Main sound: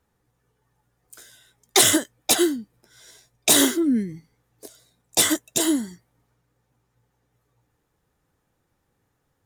cough